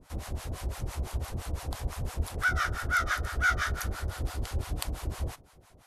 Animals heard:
American Crow